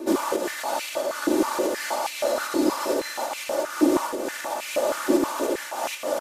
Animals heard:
Black-throated Green Warbler, Winter Wren